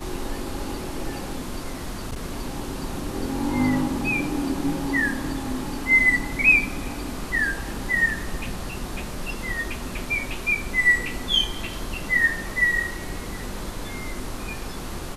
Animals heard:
Yellow-backed Oriole